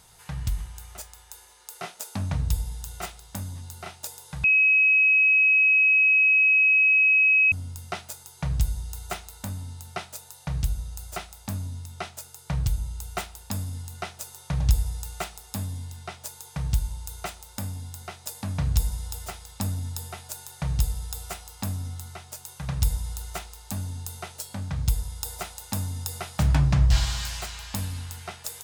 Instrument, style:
drum kit, latin